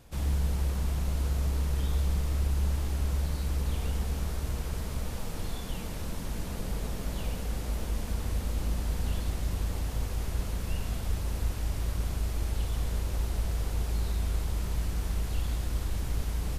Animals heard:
Blue-headed Vireo